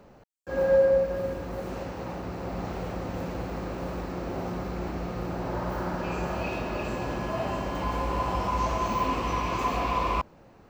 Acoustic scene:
subway station